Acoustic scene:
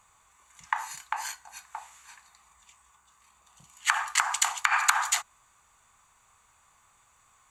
kitchen